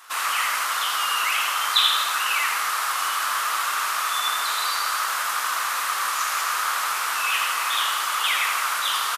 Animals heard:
Black-headed Grosbeak, Hermit Thrush